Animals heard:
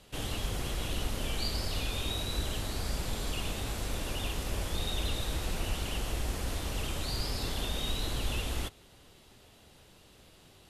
Eastern Wood-Pewee, Red-eyed Vireo